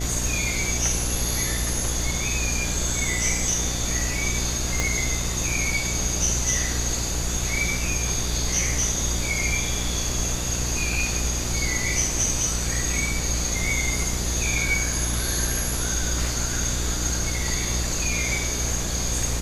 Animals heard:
White-necked Thrush, unidentified bird